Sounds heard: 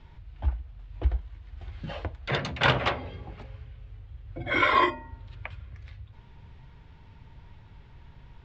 cutlery dishes, footsteps, microwave